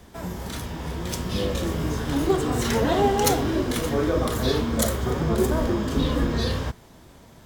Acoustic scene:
residential area